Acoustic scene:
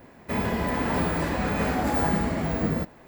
cafe